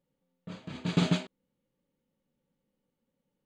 Snaresd, Snares, Mix (13)
Snare roll, completely unprocessed. Recorded with one dynamic mike over the snare, using 5A sticks.
acoustic, drum-roll, roll, snare